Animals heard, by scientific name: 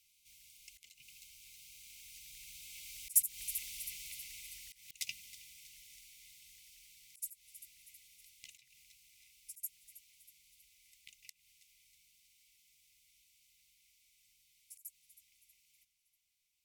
Pholidoptera fallax